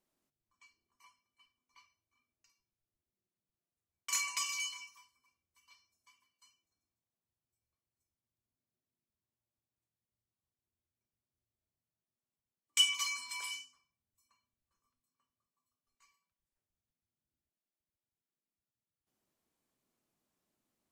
Steel, hollow pipe on concrete, Indoor, 8 impacts
Dropping a hollow steel pipe on a concrete floor.
RAW recording
Recorder: Zoom H6 with XY capsuel
ting, hit, blacksmith, clang, pipe, metallic, rod, impact, metal, foley, strike